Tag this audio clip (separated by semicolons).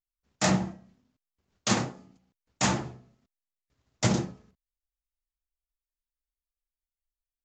footstep; shoes; walk; metal; step; floor; foot